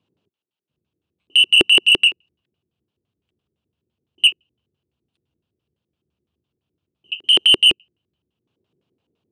Metal whistle in different durations for your project. Blown with high power and a tongued attack. I could not find the sound I wanted that I had in mind, and was tired of all the wimpy whistle sounds so I made my own with the whistle I keep on my car keys.
Recorded in stereo with a Zoom H5 and no processing.
umpire, coach, football, soccer, sport, referee, whistle